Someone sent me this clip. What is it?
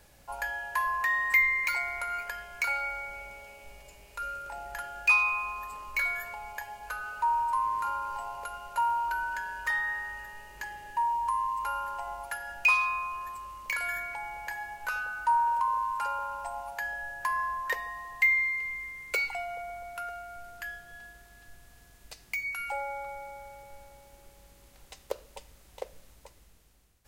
Binaural field-recording of an edelweiss music box, including the wound up noise.